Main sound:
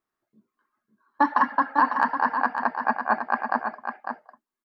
laughter